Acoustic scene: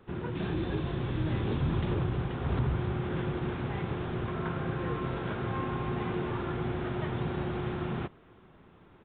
subway